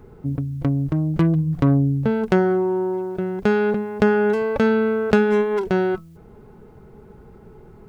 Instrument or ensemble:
acoustic guitar